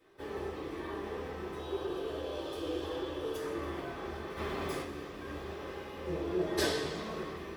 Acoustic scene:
subway station